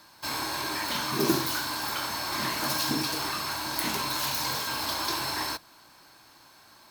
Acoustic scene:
restroom